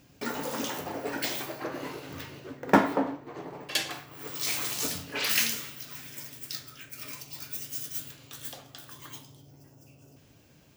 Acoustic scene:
restroom